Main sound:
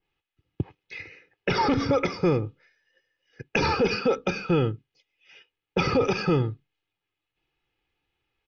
cough